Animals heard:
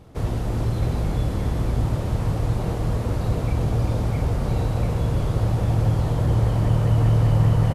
Black-capped Chickadee, Gray Catbird, Northern Cardinal